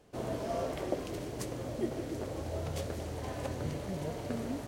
Sveitsi, aukio kaupungissa / Switzerland, a square in a small town, footsteps, some people, distant hum of voices and a fountain
Pikkukaupungin toriaukio. Kaikuvaa, hieman etäistä sorinaa, välillä lähempänä puhetta ja askeleita, vaimeaa suihkulähteen solinaa.
Paikka/Place: Sveitsi / Switzerland / Luzern
Aika/Date: 01.01.1991